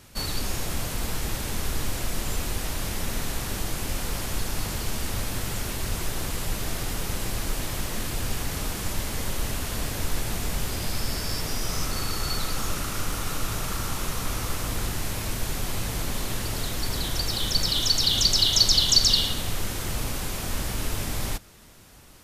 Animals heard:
Black-throated Green Warbler, Blackburnian Warbler, Ovenbird, Red Squirrel